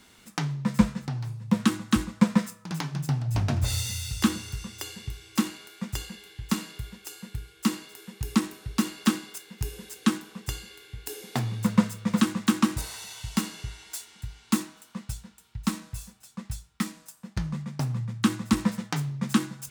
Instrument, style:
drum kit, rock